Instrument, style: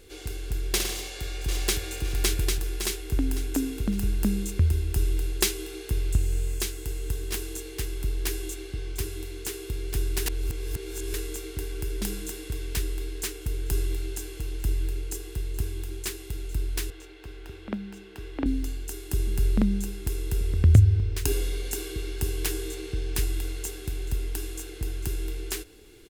drum kit, latin